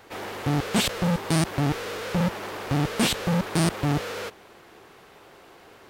Elek Perc Loop 003 Var8
A synth percussion loop straight from the Mute Synth 2.
Slight tweaks to knobs produced a new variant.
REcorded straight into the laptop mic input.
No effects or post-processing. Simply cut and trimmed in Audacity.